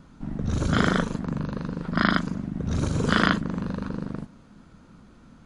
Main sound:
snoring